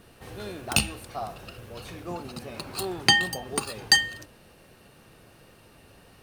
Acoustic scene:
restaurant